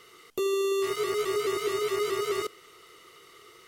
sample of gameboy with 32mb card and i kimu software
layer, game